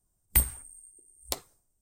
FDP - Coin Flip
Coin, Sound, Money